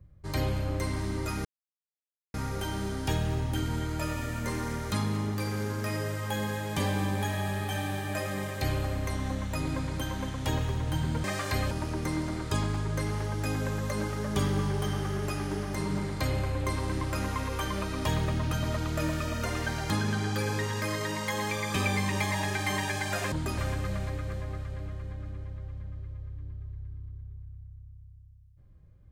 Piano Intro & Buildup (Remix)
I made it sound more happy/beautiful.
Tell me what you think!
beautiful, build-up, buildup, custom, electronic, happy, intro, melodic, mystical, piano, plucked, remix, sound